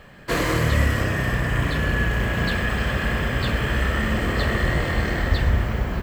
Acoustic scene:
residential area